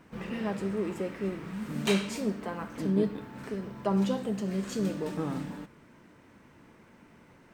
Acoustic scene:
crowded indoor